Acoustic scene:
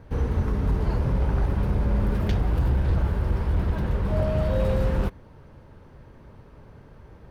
bus